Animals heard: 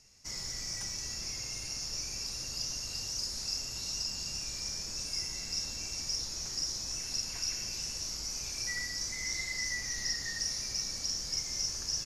Black-faced Antthrush, Buff-breasted Wren, Hauxwell's Thrush